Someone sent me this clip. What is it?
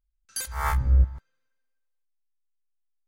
HUD-OPEN02
beep, bleep, blip, click, event, game, hud, sfx, startup